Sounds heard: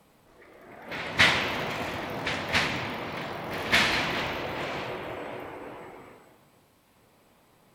mechanisms